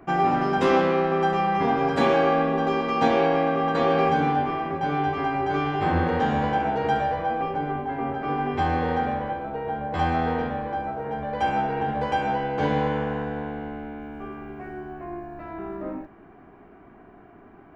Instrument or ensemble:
solo piano